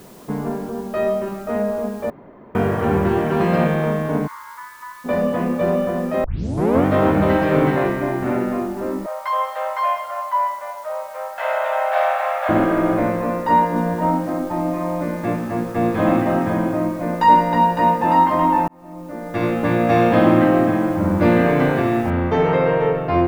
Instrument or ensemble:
solo piano